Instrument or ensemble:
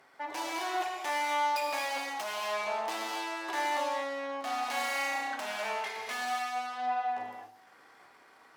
acoustic guitar